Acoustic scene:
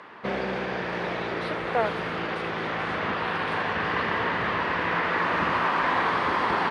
street